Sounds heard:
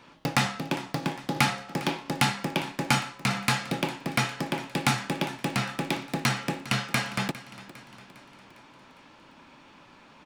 drum, drum kit, percussion, musical instrument, music